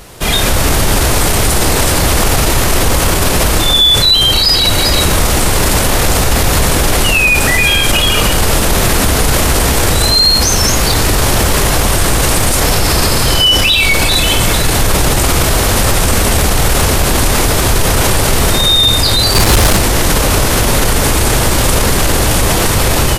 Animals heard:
Hermit Thrush, Orange-crowned Warbler